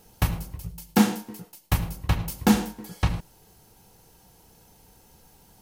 Simple 80bpm drum loop with room reverb.
beat, drum, drums, loop, room